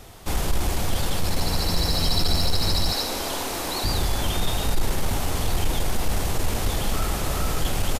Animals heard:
Blackburnian Warbler, Eastern Wood pewee, Pine Warbler, Red-eyed Vireo